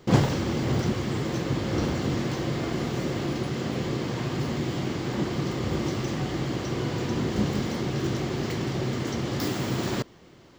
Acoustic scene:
subway